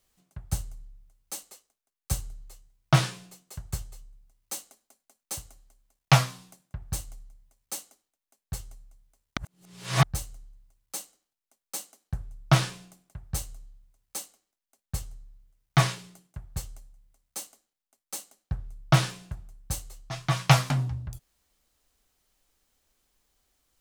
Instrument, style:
drum kit, rock